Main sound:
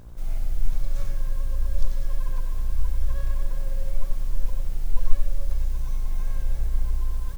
mosquito